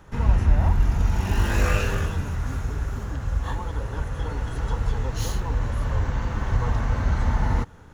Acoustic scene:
car